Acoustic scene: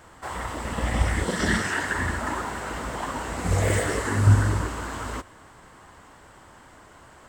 street